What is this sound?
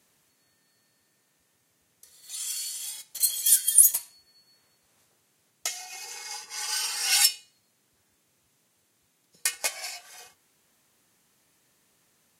knife-scrapes
A big kitchen knife and a metal spatula sliding along various other metal objects in the kitchen. Good for foley use, but could also serve as horror FX with some processing. Recorded with an Olympus LS-5.
noises, scrapes, knife, kitchen, metal